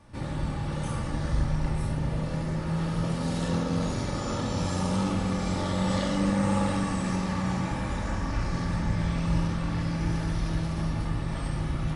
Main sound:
ship or boat